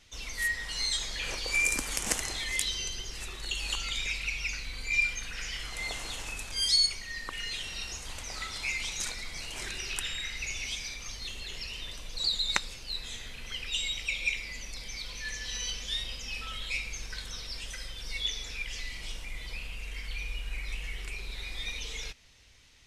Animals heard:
Apapane, Hawaii Akepa, Iiwi, Omao, Red-billed Leiothrix